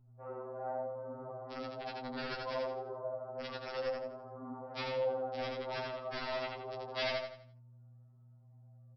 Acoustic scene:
cafe